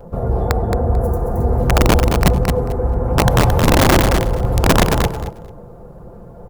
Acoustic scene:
bus